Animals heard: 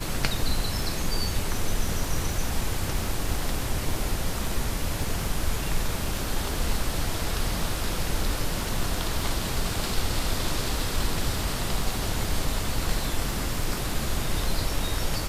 Golden-crowned Kinglet, Winter Wren